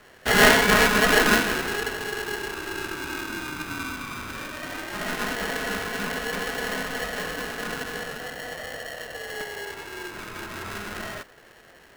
FDNY firetrucks, with sirens, NYC.